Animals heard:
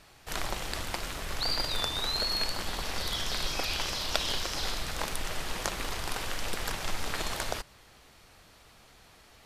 Eastern Wood pewee, Ovenbird